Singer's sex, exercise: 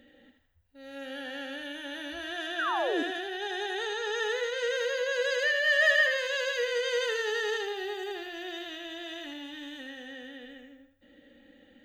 female, scales